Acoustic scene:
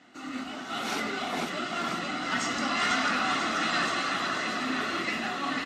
cafe